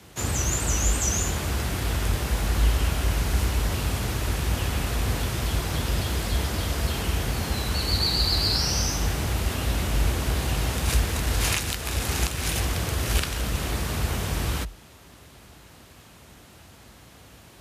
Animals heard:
Black-and-white Warbler, Black-throated Blue Warbler, Ovenbird